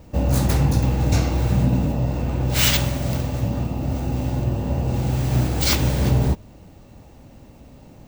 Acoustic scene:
elevator